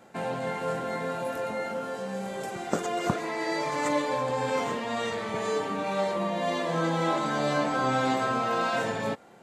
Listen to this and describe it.
This sound is recorded in crouse college in Syracuse university
ambience, crouse, mtc500-m002-s14